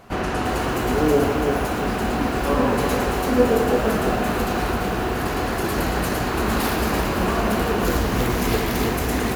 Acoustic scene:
subway station